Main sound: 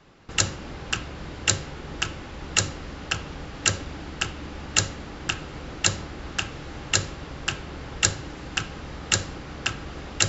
valve